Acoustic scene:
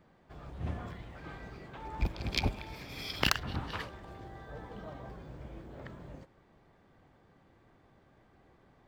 crowded indoor